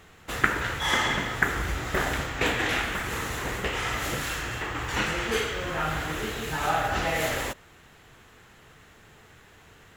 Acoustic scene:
restaurant